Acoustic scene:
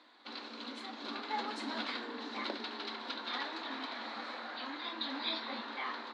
bus